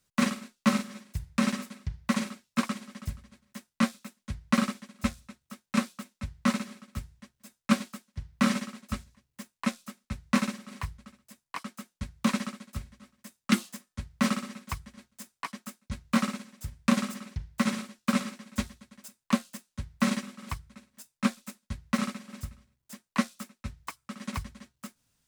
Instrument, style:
drum kit, neworleans